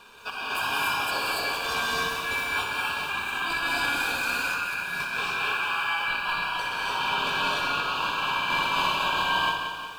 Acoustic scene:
cafe